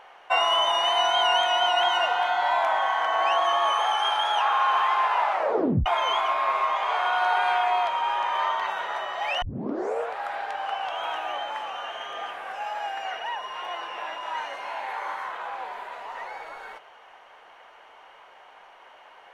crowd ext cheering whistling crazy
cheering, ext, crowd, crazy, whistling